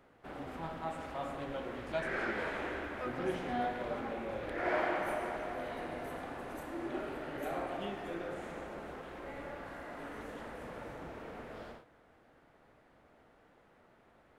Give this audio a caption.
British Museum vox sneeze f
A loud sneeze in the ambience of the large spaces of the British Museum in London. There are voices and lots of natural reverb due to the vast size and hard surfaces. Minidisc recording May 2008.
ambience, atmosphere, british-museum, field-recording, voices